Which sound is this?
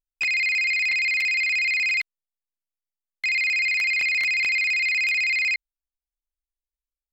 Cellphone ringing sound made with Audacity.
Phone-ringing, Phone, ringing, ring, telephone